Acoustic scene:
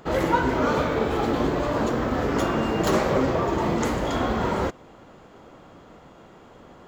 crowded indoor